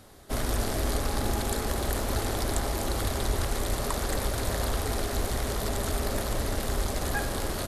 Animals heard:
Canada Goose